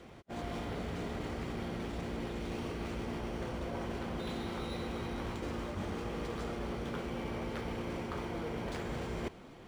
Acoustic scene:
subway station